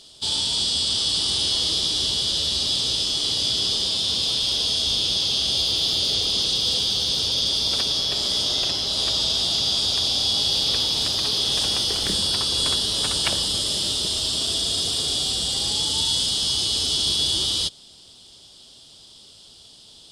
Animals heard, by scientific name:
Psaltoda plaga